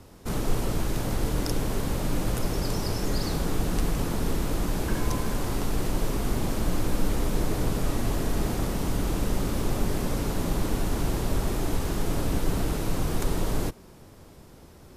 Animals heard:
Magnolia Warbler